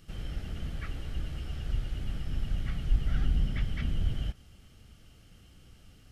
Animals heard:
Montezuma Oropendola